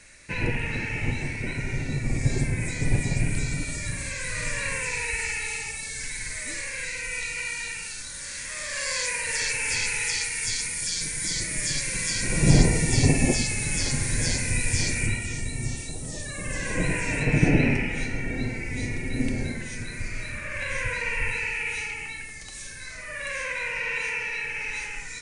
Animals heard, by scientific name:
Adenomera diptyx, Physalaemus albonotatus